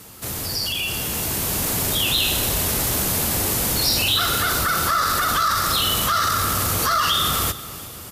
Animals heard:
American Crow, Red-eyed Vireo